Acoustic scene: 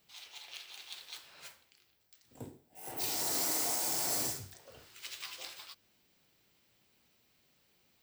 restroom